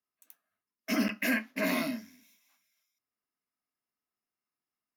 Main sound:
throat clearing